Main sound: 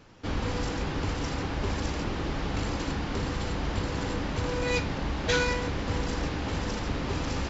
slide rail